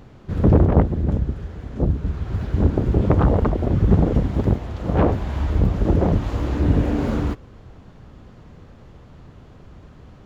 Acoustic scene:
street